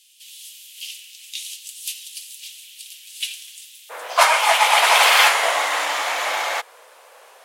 ambiance sonore magasin
sound in a market with sound of walking people, doors and electronic sound of machines.
people, soundscape, walk, market